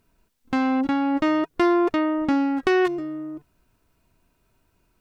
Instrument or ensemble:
acoustic guitar